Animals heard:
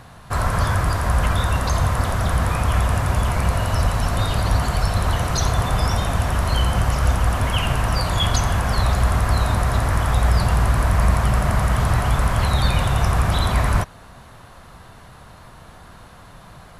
Gray Catbird, Red-winged Blackbird